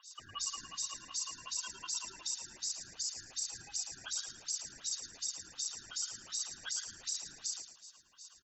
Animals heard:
Black-faced Antthrush, Buff-breasted Wren, Gray-fronted Dove, Ruddy Pigeon, Rufous-fronted Antthrush, Spot-winged Antshrike